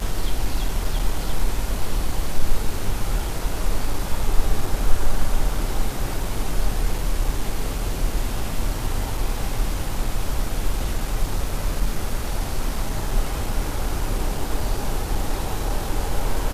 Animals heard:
Ovenbird